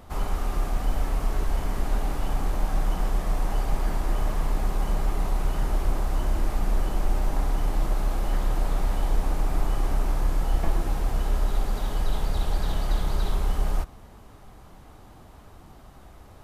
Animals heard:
Black-throated Green Warbler, Ovenbird, Unknown